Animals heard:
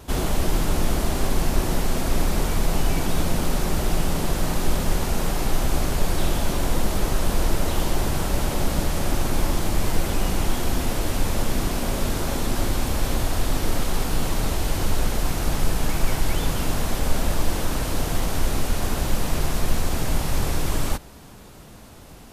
Blue-headed Vireo, Swainson's Thrush